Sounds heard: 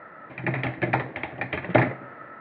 keyboard typing